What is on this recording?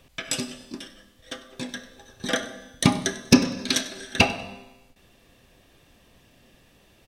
Kitchen-Sink-Put-Metal-Stopper-In
This is a stereo recording of me putting in the stopper/plug in my kitchen sink (it is a dual, stainless steel sink). It was recorded with my Rockband USB Stereo Microphone. It was edited and perfected in Goldwave v5.55. Enjoy!
drain, gargle, hole, kitchen, noise, noisy, plug, plughole, sink, stopper, water